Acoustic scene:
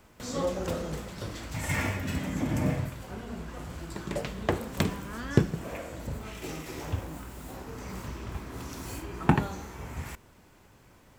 restaurant